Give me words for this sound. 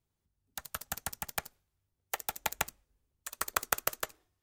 Computer keyboard - Pressing fast and hard
Angry or impatient clicks and presses on keyboard. Recorded with Sennheiser MKE600 boom mic into Zoom H5.
angry, annoyed, button, click, clicks, computer, effect, fast, finger, game, hard, impatient, keyboard, laptop, nervous, press, pressing, sfx, sound, technology, typing, user, waiting, writing